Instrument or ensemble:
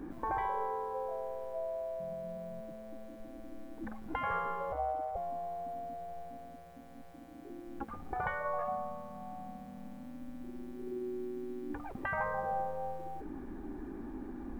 electric guitar